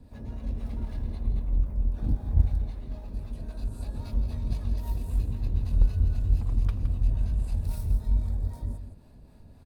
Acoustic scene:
car